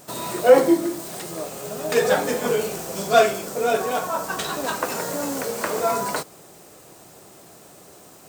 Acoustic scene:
restaurant